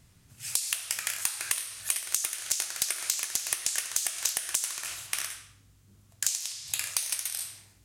Paint can shaken vigorously. Audiotechnica BP4025 into Sound Devices Mixpre-3